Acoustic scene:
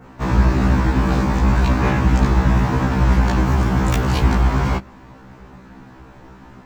residential area